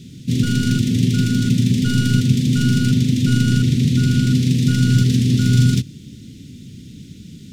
Pelleteuse(st)
A digging machine working recorded on DAT (Tascam DAP-1) with a Rode NT4 by G de Courtivron.